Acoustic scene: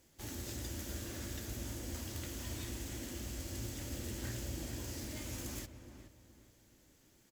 restaurant